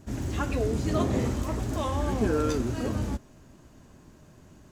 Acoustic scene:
crowded indoor